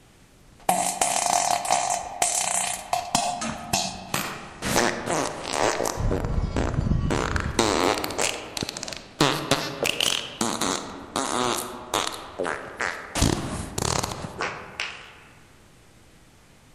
many farts
explosion, noise, flatulation, frogs, aliens, car, frog, poot, computer, fart, snore, race, beat, flatulence, laser, space, nascar, ship, gas